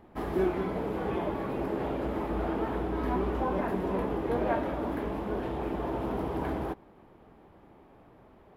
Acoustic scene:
crowded indoor